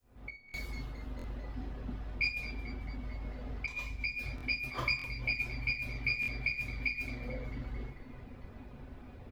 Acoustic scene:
kitchen